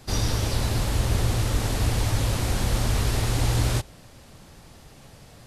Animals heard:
American Goldfinch